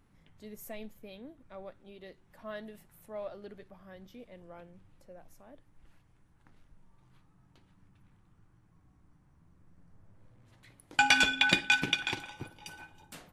Baseball bat dropping on cement then running
baseball, fall, cement, bat, pole